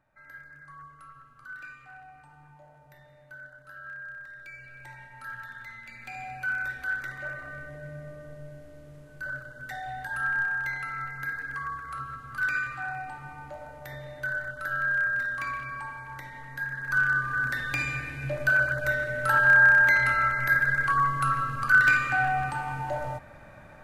A simple old music box, probably from the 1950's.Recorded on a hp computer with a sony esm-ms907 microphone.Location: Iceland, Keflavik.
basic, childhood, melody